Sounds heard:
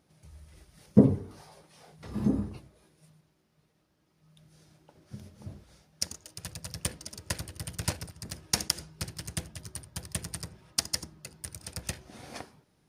keyboard typing